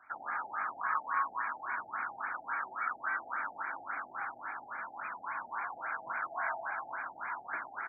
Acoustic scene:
residential area